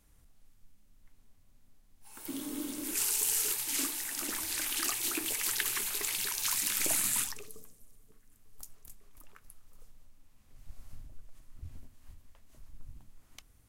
Water tap ON, washing hands, OFF
Water tap being turned on, Martina washes her hands, tap is being turned off, Martina shakes hear hands to dry them.
Part of Martina's Evening Routine pack.
Recorded with TASCAM DR-05
Signed 16 bit PCM
2 channels
You're welcome.
wash, high-quality